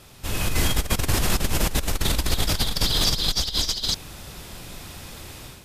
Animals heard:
Hermit Thrush, Ovenbird